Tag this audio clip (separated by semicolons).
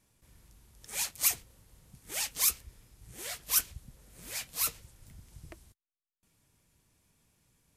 Garcia; music152